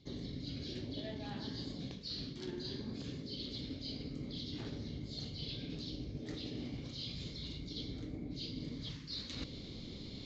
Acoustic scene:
park